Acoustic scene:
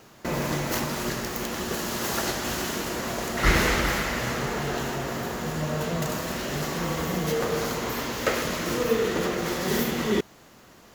subway station